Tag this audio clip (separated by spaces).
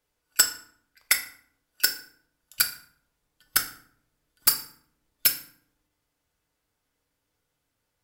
lighter closed lid zippo metal